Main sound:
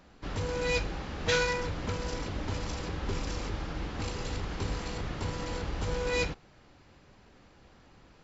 slide rail